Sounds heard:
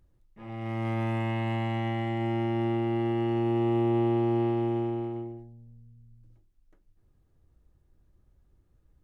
bowed string instrument, musical instrument, music